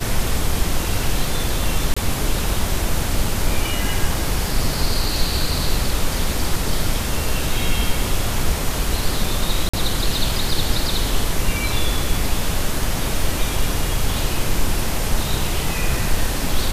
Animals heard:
Eastern Wood pewee, Ovenbird, Pine Warbler, Red-eyed Vireo, Wood Thrush